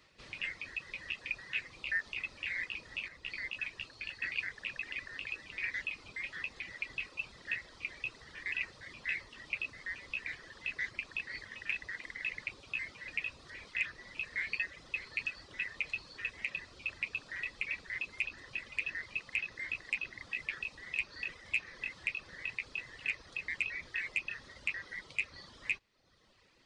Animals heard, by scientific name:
Boana bischoffi, Boana leptolineata, Sphaenorhynchus surdus